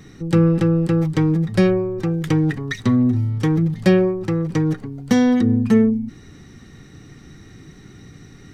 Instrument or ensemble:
acoustic guitar